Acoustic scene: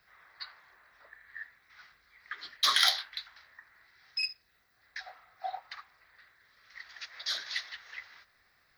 elevator